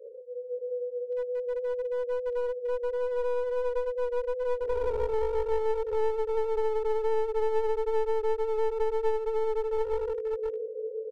RAMASSAMY ASHOK alarmingly atmosphere
It's a alarmingly atmosphere. It's Normalized, with fade in, fade out, paulStretch effect.
sci-fi, ambience, alarmingly